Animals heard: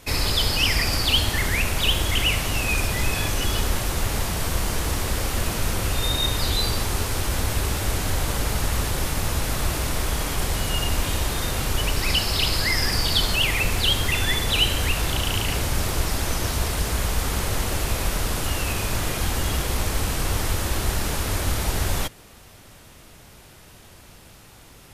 Black-headed Grosbeak, Hermit Thrush, Orange-crowned Warbler